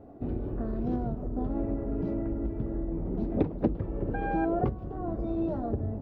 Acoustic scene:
car